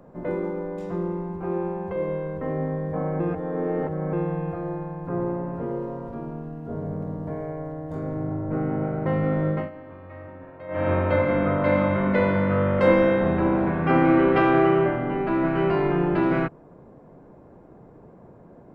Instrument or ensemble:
solo piano